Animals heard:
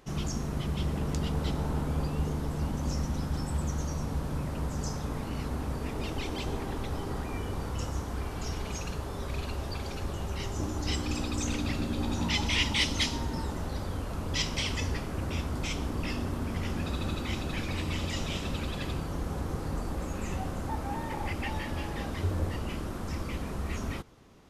Hoffmann's Woodpecker, Rufous-capped Warbler, White-crowned Parrot